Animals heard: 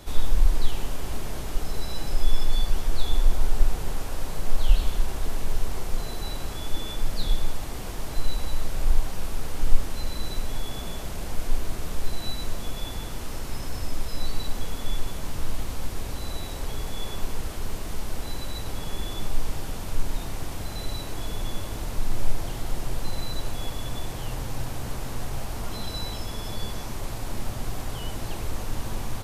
Black-capped Chickadee, Black-throated Green Warbler, Blue-headed Vireo